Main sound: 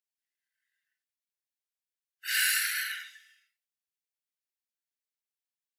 sigh